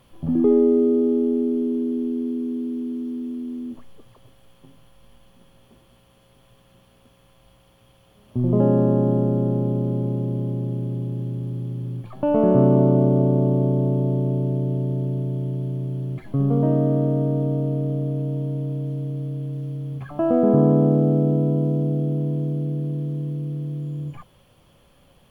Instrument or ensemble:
electric guitar